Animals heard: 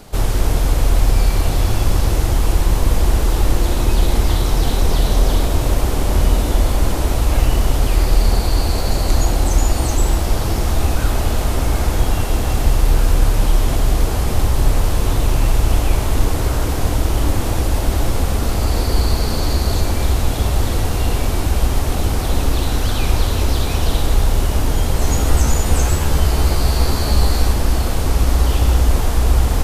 Blackburnian Warbler, Hermit Thrush, Ovenbird, Pine Warbler, Red-eyed Vireo